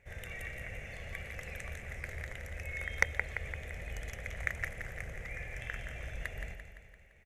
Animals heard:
Blue Jay, Wood Thrush